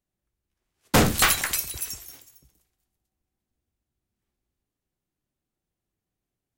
neon tube smash explode shatter glass debris
debris, neon, smash, tube